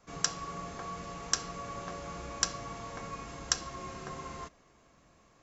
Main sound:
valve